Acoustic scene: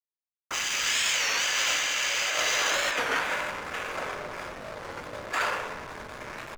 subway